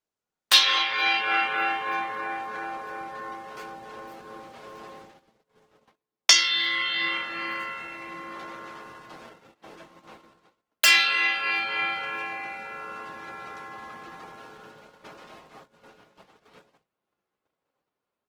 A metal bar on a string.
metallic, percussion, metal-bar, metal, chimes, rotation